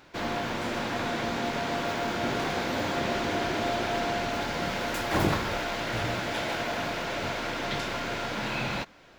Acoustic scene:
subway